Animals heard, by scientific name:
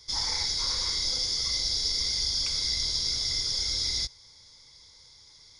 Boana albopunctata